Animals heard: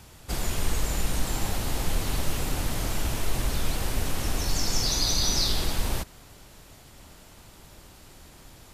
Blackburnian Warbler, Chestnut-sided Warbler, Red-eyed Vireo